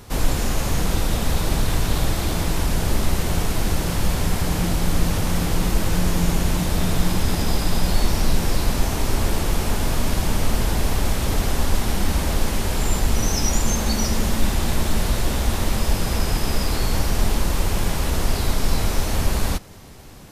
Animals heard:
Black-throated Blue Warbler, Black-throated Green Warbler, Brown Creeper, Ovenbird